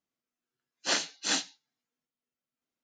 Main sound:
sniff